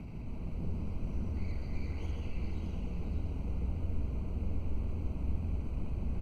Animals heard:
Black-throated Green Warbler, Swainson's Thrush